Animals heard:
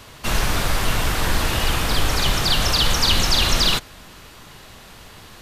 American Robin, Ovenbird